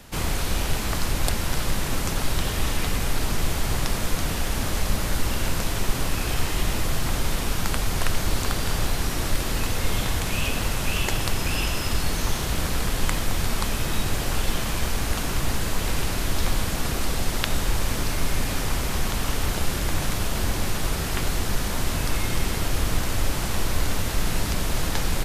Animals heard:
Black-throated Green Warbler, Great Crested Flycatcher, Red-eyed Vireo, Wood Thrush